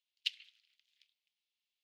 Impact with gore 8
Some gruesome squelches, heavy impacts and random bits of foley that have been lying around.